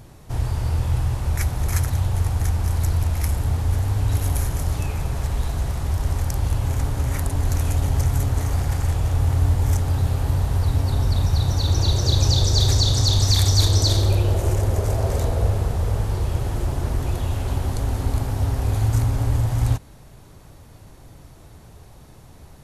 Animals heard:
Ovenbird